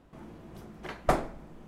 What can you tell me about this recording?
Fridge door close
close, door, fridge